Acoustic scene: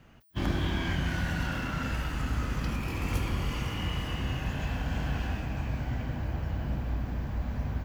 street